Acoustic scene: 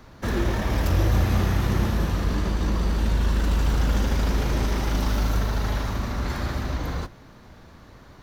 residential area